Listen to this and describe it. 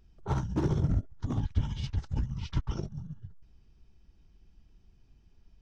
nightmare of christmas future
a neet sound I made by editing my dad talking.
Nightmare, things, comming, future, christmass